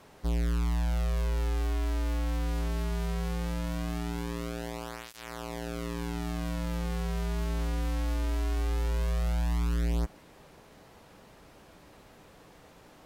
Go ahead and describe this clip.
squaresweep4-labchirp
Both operators were set to "Square". This sound is mostly common in soundfonts as the "square lead" preset, and has this electrical sci-fi esque mystical sound in the background as a depth effect. As with the other sweep sounds from me created using LabChirp, this sound consists of two operators at either the same or different frequencies. Operator 1 is always set to 57.7 in frequency, while Operator 2 is set to 57.8.
Created using LabChirp, a program that simulates a 6-operator additive synthesis technology.
8-bit, ambeint, ambient, digital, drone, duty, duty-sweep, electronic, experiment, experimental, game, LabChirp, laboratory, loop, loopable, modulation, noise, PWM, robot, sci-fi, sound-design, sweep, sweeping, video, video-game, videogame